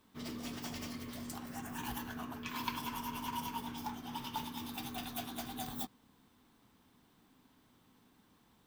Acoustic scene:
restroom